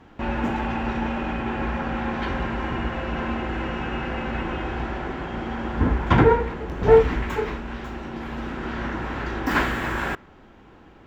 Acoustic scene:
subway